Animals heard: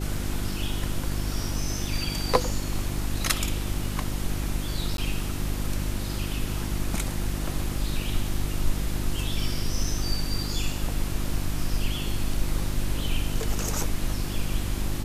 Black-throated Green Warbler, Red-eyed Vireo